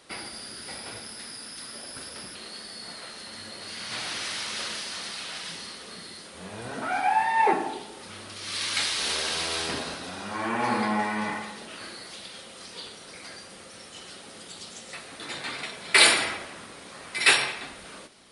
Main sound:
cow moo